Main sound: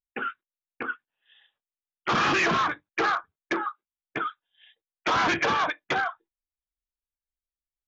cough